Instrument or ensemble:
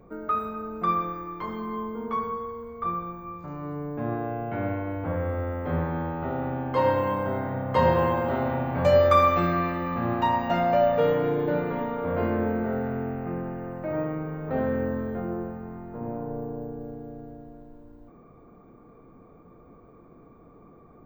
solo piano